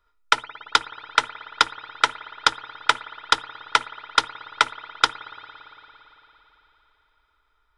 Wittner 140 BPM
Wooden Wittner metronome at 140 BPM, approx 1 minute duration.
140-bpm, wittner-metronome